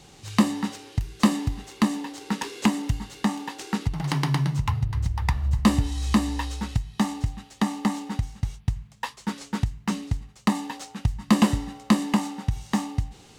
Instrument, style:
drum kit, latin